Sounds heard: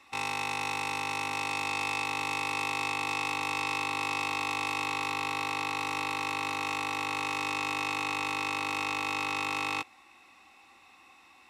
coffee machine